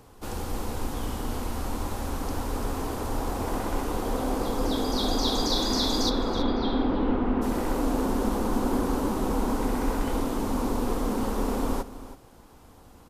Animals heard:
Blue-headed Vireo, Downy Woodpecker, Ovenbird